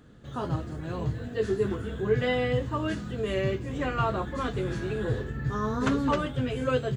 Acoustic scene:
cafe